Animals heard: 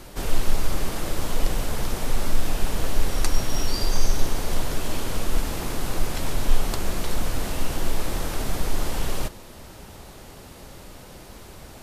Black-throated Green Warbler